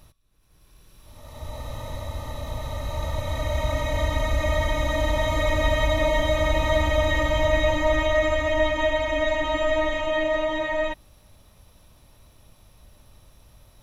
ambience 03 lightgrey
Sound 3/4, the second highest note - thus light grey, of my epic ambience pack.
Created in Audacity by recording 4 strings of a violine, slowing down tempo, boosting bass frequencies with an equalizer and finally paulstretch. Silence has been truncated and endings are faded.
thrill, ambient, dramatic, atmosphere, suspense, drone, deaf, speechless, atmos, ambiance, tension, space, ambience, numb, soundscape